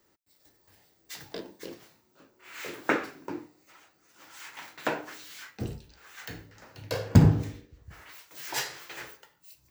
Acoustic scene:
restroom